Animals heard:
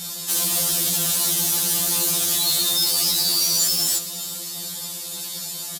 Winter Wren